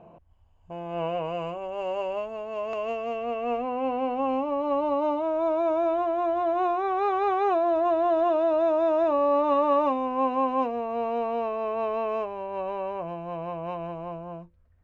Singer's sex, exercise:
male, scales